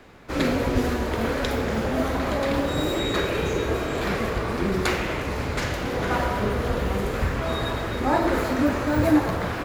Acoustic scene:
subway station